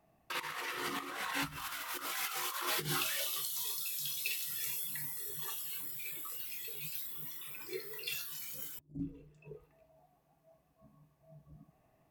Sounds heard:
running water, toilet flushing